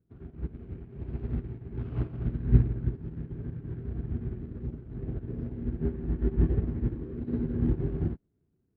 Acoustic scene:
residential area